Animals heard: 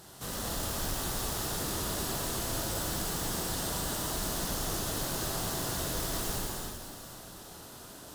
Golden-crowned Kinglet